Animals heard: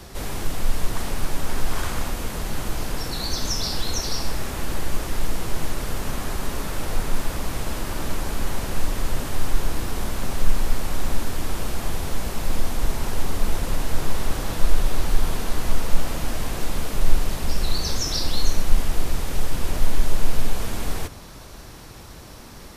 Canada Warbler